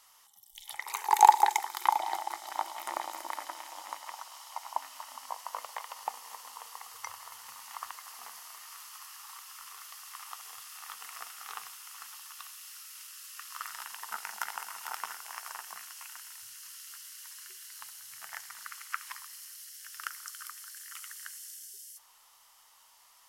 Pouring a fizzy drink or been into glass.
beer, liquid, pouring, soda